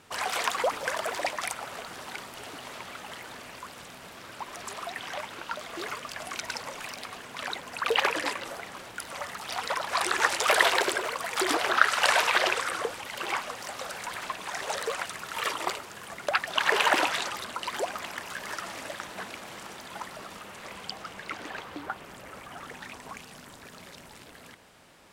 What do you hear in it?
Recorded with a small zoom close to Eskifjörður in austfirðir near the ocean at night. in the distance is an aluminium factory.
nature, night